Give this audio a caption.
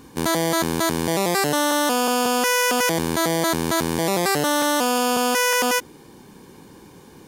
Orion Pattern 2
big, c64, chiptunes, drums, glitch, kitchen, little, lsdj, me, melody, my, nanoloop, sounds, table, today